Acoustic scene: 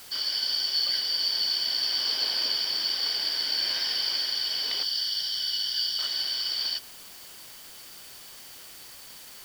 street